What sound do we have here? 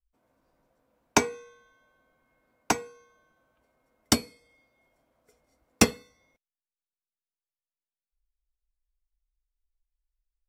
Metal Tin Hit bang
banging a metal cup
bang, hit, metal, tin